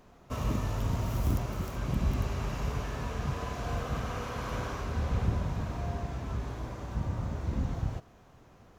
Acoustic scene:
street